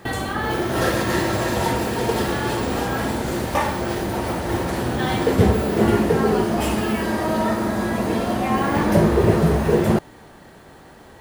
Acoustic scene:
cafe